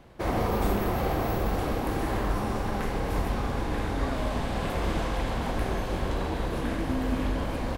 0403 Subway station
Information from speakers in japanese in Akihabara Station. Subway coming, subway rail. Advertising in the background. Bird alarm.
20120807